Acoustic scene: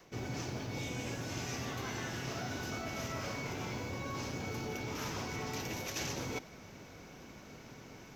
crowded indoor